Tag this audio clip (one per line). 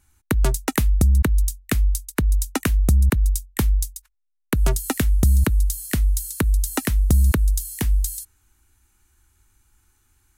loop
tech-house
bpm
percussion
deep
house
128
beat
sample
tech
minimal